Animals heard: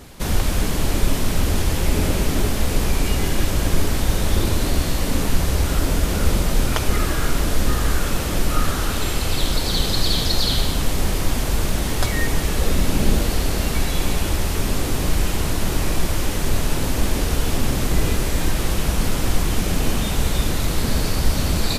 American Crow, Black-throated Blue Warbler, Ovenbird, Unknown, Wood Thrush